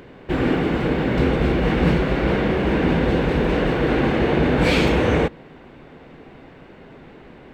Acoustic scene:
subway